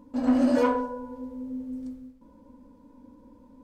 Metal Rub 5
Rubbing a wet nickel grate in my shower, recorded with a Zoom H2 using the internal mics.
resonant, nickel, metal, rub